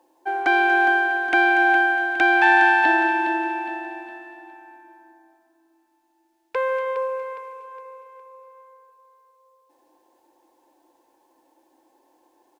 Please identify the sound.
Bright Rhodes Melody
Blissful rhodes melody which is ideal for lead or chords.
Made in Fl Studio 12.
Ambient, Blissful, Bright, Chords, Keys, Loop, Melody, Rhodes, Sample